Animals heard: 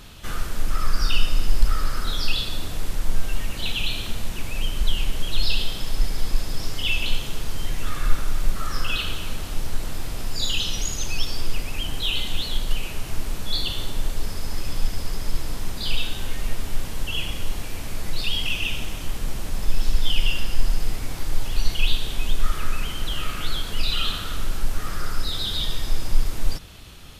American Crow, Brown Creeper, Pine Warbler, Red-eyed Vireo, Scarlet Tanager, Wood Thrush